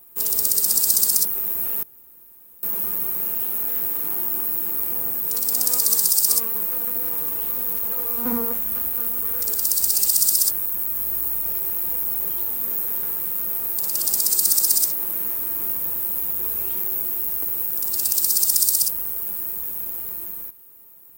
Niitty, kesä, hyönteiset, sirkat / Meadow, field in the summer, insects, crickets, some birds in the bg
Eloisa kesäniitty. Hyönteisiä ja sirkkoja. Vähän lintuja taustalla.
Äänitetty / Rec: DAT | Paikka/Place: Suomi / Finland / Lohja, Jantoniemi
Aika/Date: 08.08.1997